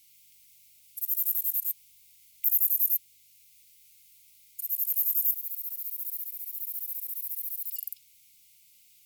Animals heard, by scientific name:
Sorapagus catalaunicus